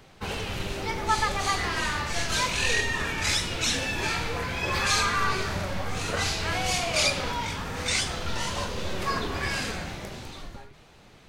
Cotorras, pavo, human voices
Call of Peafowl (Pavo real, scientific name: Pavo cristatus), Monk Parakeet (Cotorra, Myiopsitta monachus), human voices and ambient sounds of the zoo.
ZooSonor, animals, Barcelona, voice, Birds, zoo, field-recording, Spain